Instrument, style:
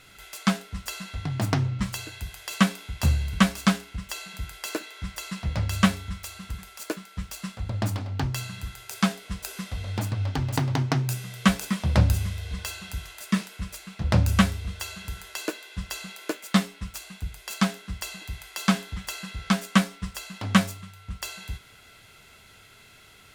drum kit, latin